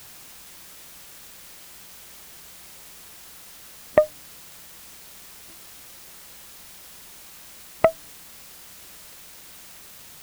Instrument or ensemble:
electric guitar